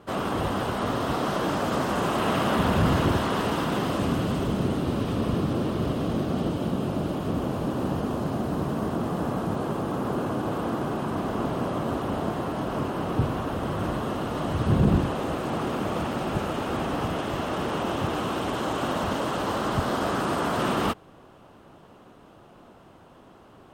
Waves Newport Beach CA 5 20 17-mc
Waves at Newport Beach, CA at night.
Newport, Waves